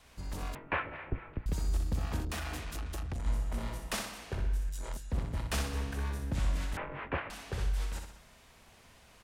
EDM Sample 2
An EDM beat. This sound would probably work best in dance/DJ/EDM songs. It's really cool-sounding. This sound was created with Groovepad.
beat, beat-drop, build-up, buildup, dance, dj, drop, drop-beat, dub, dub-step, dubstep, edm, effect, electronic, fx, glitch-hop, groove, house, melody, music, rave, rythm, song